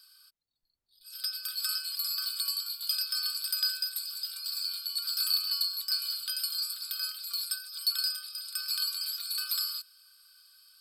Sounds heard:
bell